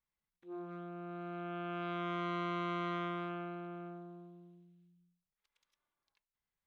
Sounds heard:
wind instrument and woodwind instrument, musical instrument, music